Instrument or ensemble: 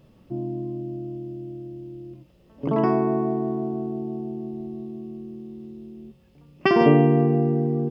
electric guitar